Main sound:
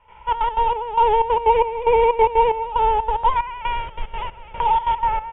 mosquito